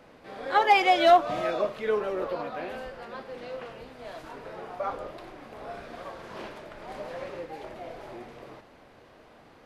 Recording made as I walked through the weekly Thursday market in Orgiva, Andalucia, Spain.
Recorded on Minidisc with a Stereo Mic